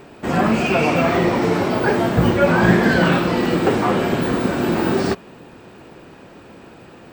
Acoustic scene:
cafe